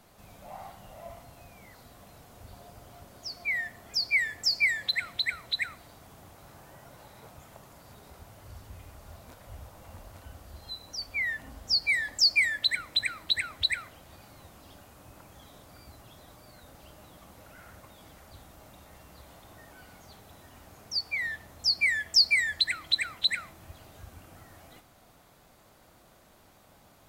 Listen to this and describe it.
This very happy bird-song was recorded in Late winter/very early spring of 2012. It was a cold, partly sunny morning after a cold night, yet this red male cardinal was singing proud and loud. Recorded in a small town, with some traffic sounds in the back. Also, if you listen close enough you will hear some starlings in the background with their waking up chorus. Recorded using the Handy/Zoom H4N recorder and a Samson C0-2 microphone mounted inside my home-built parabolic reflector.